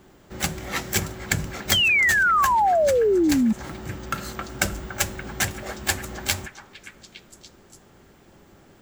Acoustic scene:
kitchen